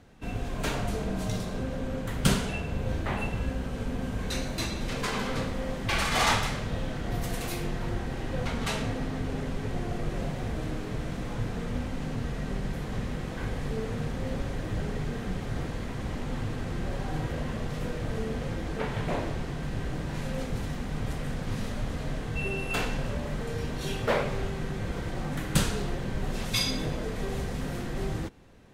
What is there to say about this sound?
The ambiance recorded inside Starbucks coffee around Silom are in Bangkok, Thailand. Not crowded. Soft background music.
Recorded with a cheap omni-directional condenser microphone.